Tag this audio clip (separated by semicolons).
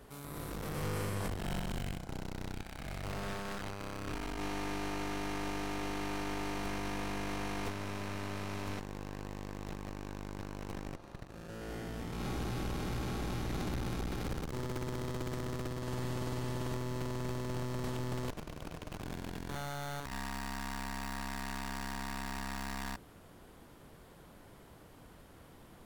buffer; noise; sound; synth